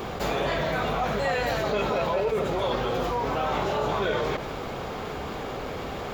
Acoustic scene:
crowded indoor